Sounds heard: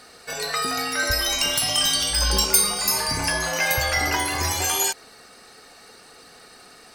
chime, bell